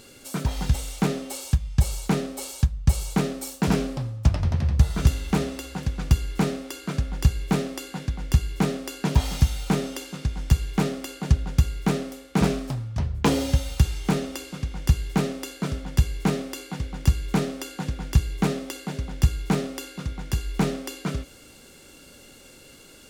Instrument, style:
drum kit, jazz